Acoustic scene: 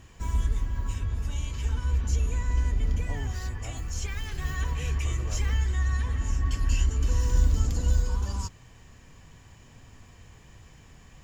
car